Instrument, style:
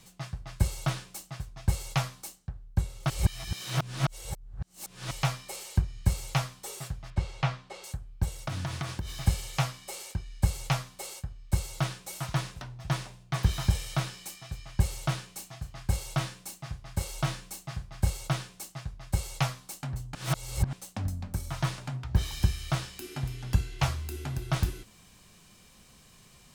drum kit, jazz